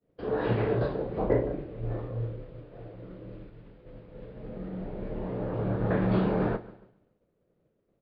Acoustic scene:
elevator